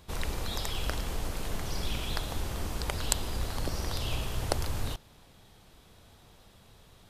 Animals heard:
Black-throated Green Warbler, Red-eyed Vireo